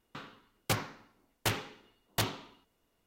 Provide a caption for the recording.
eduardo balon 2.5Seg 17
ball, bounce, bouncing